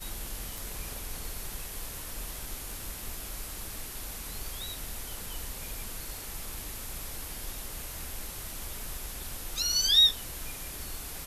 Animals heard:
Hawaii Amakihi